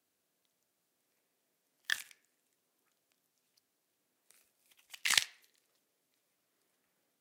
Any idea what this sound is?
Bones Breaking 2
The sounds of bones breaking.